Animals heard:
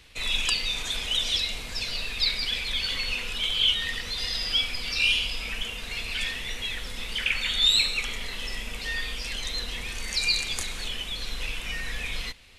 Apapane, Iiwi, Omao